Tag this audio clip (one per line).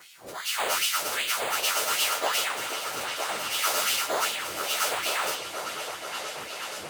8bit
videogame
glitch
gameboy
cheap
drumloops
chiptunes
nanoloop